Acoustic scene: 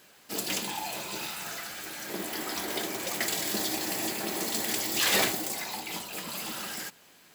kitchen